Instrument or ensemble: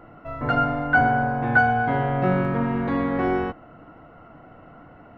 solo piano